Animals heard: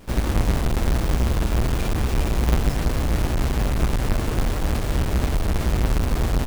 Tufted Titmouse